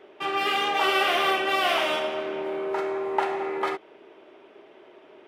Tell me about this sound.
hindu musical ceremony in the temple
two man playing ritual song during the ceremony (Pūjā) with Shehnai, Tabla and Digital Tampura (raagini digital) in Ekambareswarar Temple, Kanchipuram
mantra, pray, prayers, chant, hindu, praying, ecstasy, religious, religion, temple, raagini, Tabla, folklor, prayer, Shehnai, india, crowd